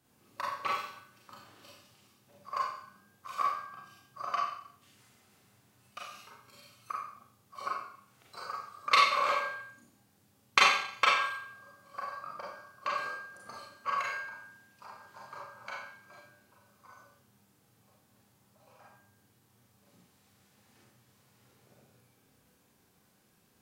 Teacup Rattle walk
Carrying teacups on a tray, which lightly jangle as they move.
It's a raw file, recorded on a SeX1 large Condenser mic.
tea, teacup, crockery, teatime, ADPP, tray, carrying